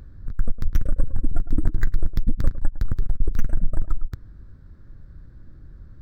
Robotic Noises 1
Basically some robotic noises